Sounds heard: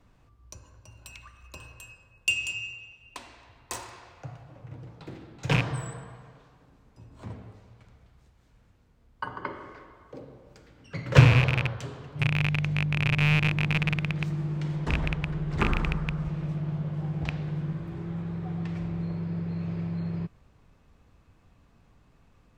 cutlery dishes, microwave, window open close